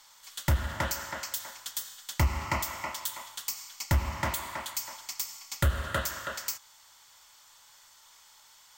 DM 70 DRUMS ONEDROP PROCESSED
DuB HiM Jungle onedrop rasta Rasta reggae Reggae roots Roots
DuB, HiM, Jungle, onedrop, rasta, reggae, roots